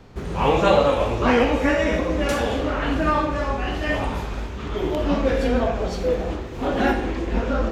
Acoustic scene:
subway station